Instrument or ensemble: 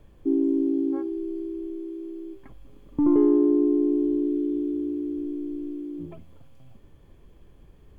electric guitar